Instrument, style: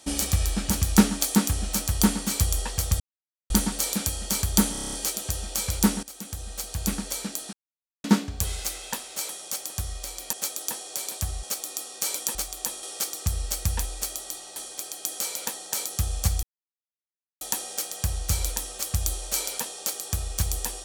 drum kit, jazz